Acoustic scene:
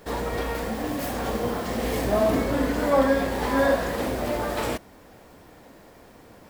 restaurant